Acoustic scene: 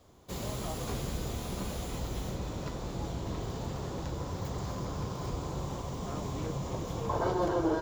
subway